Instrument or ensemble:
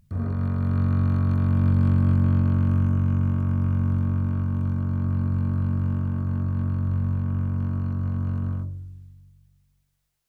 contrabass